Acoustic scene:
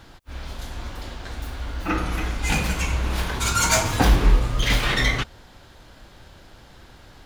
elevator